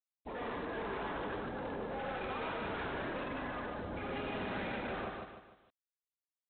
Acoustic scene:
subway station